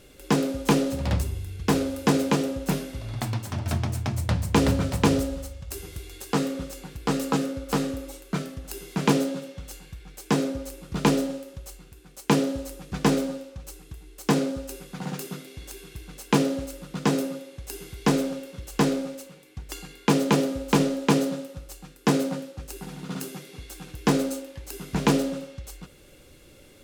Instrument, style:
drum kit, latin